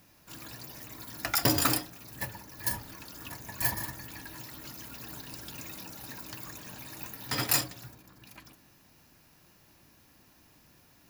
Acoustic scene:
kitchen